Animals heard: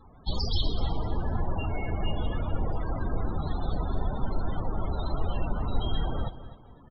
Ovenbird, Red-eyed Vireo